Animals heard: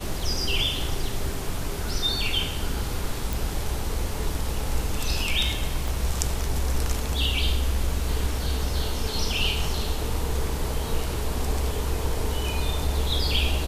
Ovenbird, Red-eyed Vireo, Wood Thrush